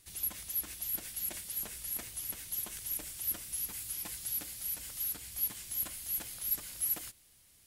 A blood pressure cuff pumping.
blood, doctor, hospital, pressure